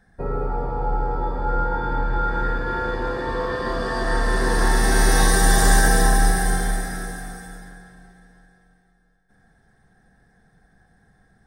Scary Hits & Risers 003
cluster, movie, sound, fx, freaky, soundeffect